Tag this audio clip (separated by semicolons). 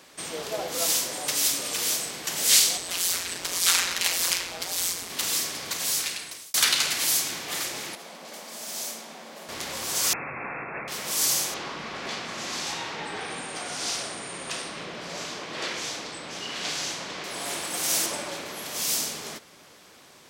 balcony; city; early; havana; morning; old; town